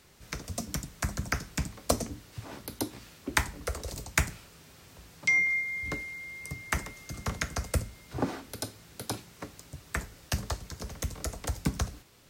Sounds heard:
keyboard typing, phone ringing